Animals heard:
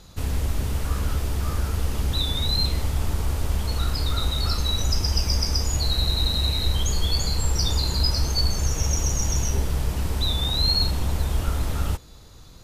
American Crow, Eastern Wood pewee, Veery, Winter Wren